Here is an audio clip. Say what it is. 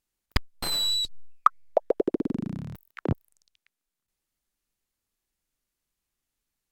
A really strange FM patch that I made on my Nord Modular, he really has a mind of his own.
modular, fm, glitch, synth, nord, funny, noise